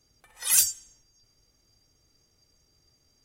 metal-blade-friction-4
metal metallic blade friction slide
metallic, friction, slide, blade